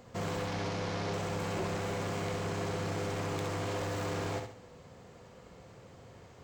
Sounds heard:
microwave